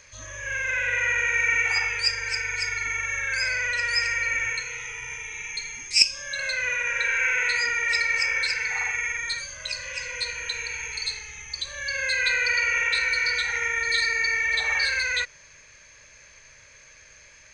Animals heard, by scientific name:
Dendropsophus minutus, Dendropsophus nanus, Leptodactylus labyrinthicus, Phyllomedusa sauvagii, Physalaemus albonotatus